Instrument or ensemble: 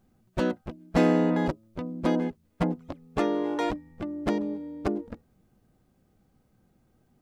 acoustic guitar